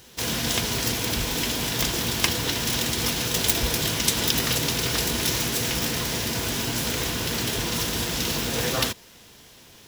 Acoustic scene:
kitchen